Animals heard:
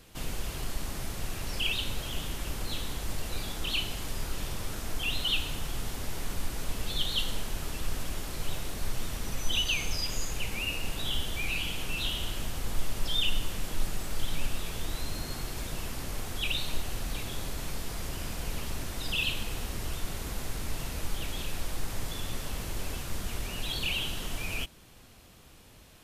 Black-throated Green Warbler, Eastern Wood pewee, Red-eyed Vireo, Scarlet Tanager